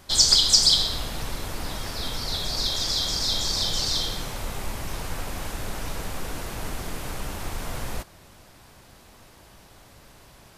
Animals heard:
Ovenbird